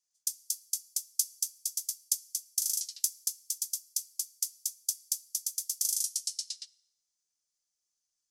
tm0g Trap Hats
I made this pattern in ableton. Enjoy and use it in whatever.
130, hop